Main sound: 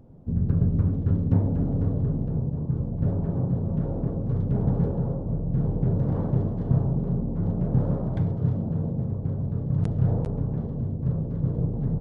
drums